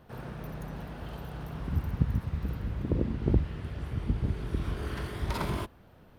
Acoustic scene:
residential area